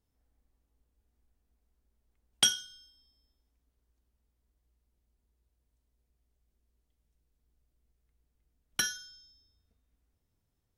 Anvil Strikes 5
Five strikes with a steel hammer on a 100 year old, 200+ lbs blacksmiths anvil. Recorded with and AKG C2000B, Presonus Digimax FS mic pre to an Alesis HD24 digital recorder.
strikes, anvil